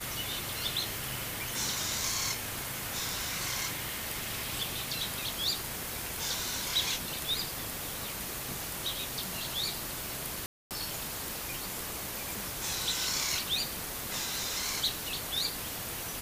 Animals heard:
Ring-necked Dove